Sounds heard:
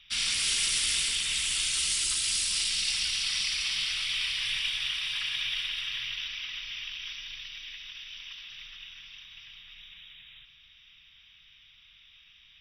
frying (food), domestic sounds and home sounds